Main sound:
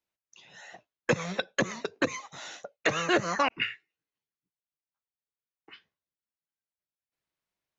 cough